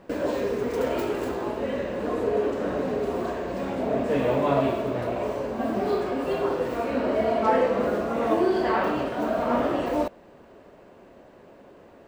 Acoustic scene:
subway station